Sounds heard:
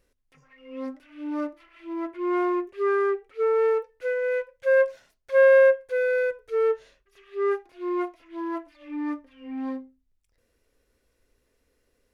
wind instrument and woodwind instrument, musical instrument, music